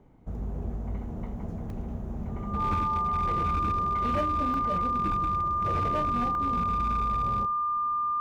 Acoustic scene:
bus